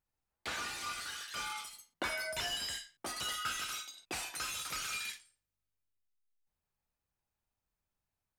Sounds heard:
shatter, glass